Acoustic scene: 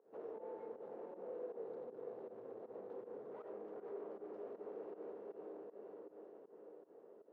cafe